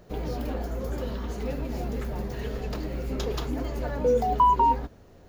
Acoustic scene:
crowded indoor